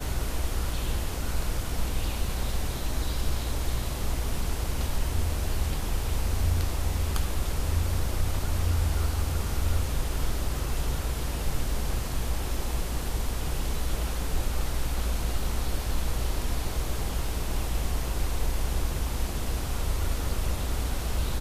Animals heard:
Ovenbird, Red-eyed Vireo